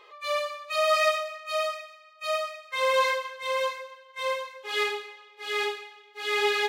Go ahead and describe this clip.
Orchestral Strings
Electronic violin sound, short stabs, unprocessed, slightly tweaked from a Garageband preset.
strings, electronica, synth